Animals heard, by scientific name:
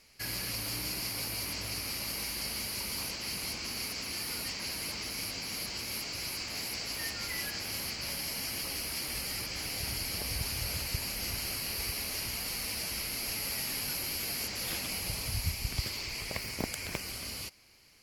Cicadatra atra